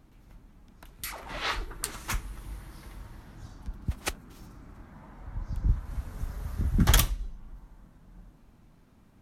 opening and closing window
closing, opening, window